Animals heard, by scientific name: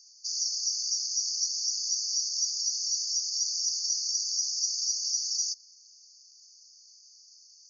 Anaxipha tinnulenta